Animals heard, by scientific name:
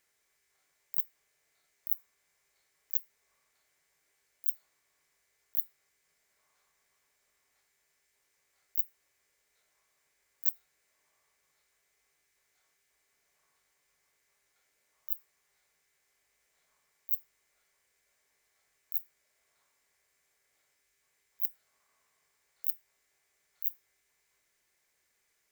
Phaneroptera nana